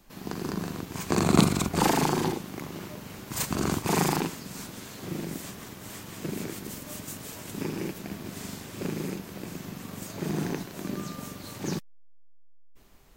cat cute sleep